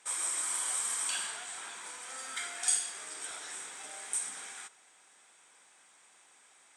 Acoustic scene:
cafe